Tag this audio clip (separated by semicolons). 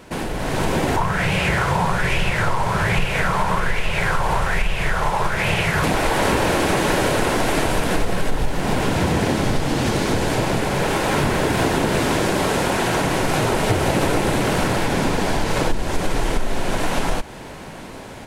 beach; wave; shore; rocks; water; sea; north-Ayrshire; crash; windy; wind; saltcoats; clyde